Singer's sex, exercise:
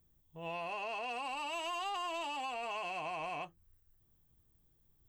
male, scales